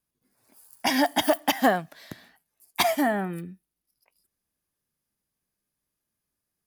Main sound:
cough